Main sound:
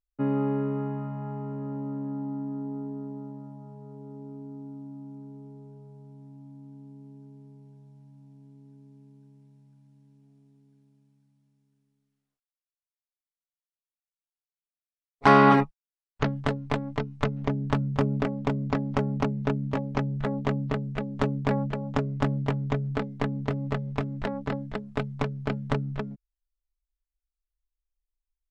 guitar